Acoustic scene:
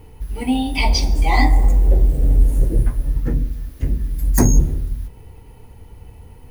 elevator